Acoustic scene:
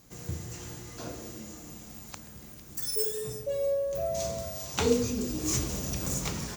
elevator